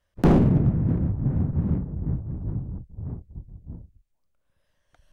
Quite realistic thunder sounds. I've recorded them by blowing into the microphone
Lightning, Thunder, Loud, Weather, Thunderstorm, Storm